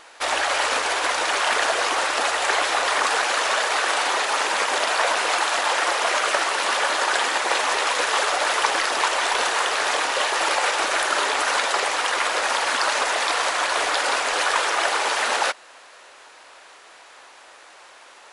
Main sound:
stream or river